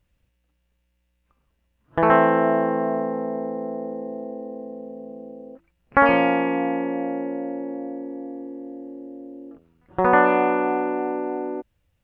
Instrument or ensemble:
electric guitar